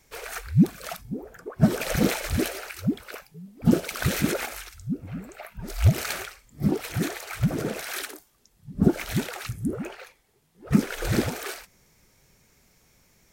185071 oneirophile swamp-gas-bubbling Cleaned
I took Oneirophile's file "Swamp Gas Bubbling" and removed most of the background noise.